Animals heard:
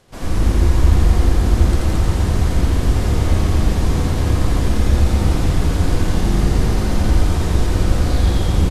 Red-winged Blackbird